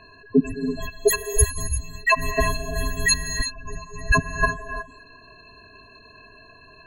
Created by drawing patterns in windows Paint & imported into Bitmaps&Wavs;.